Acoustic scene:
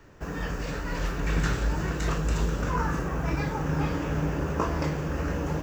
residential area